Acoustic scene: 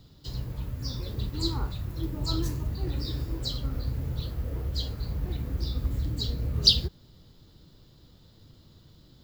park